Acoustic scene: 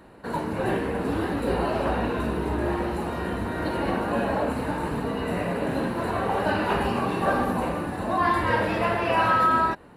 cafe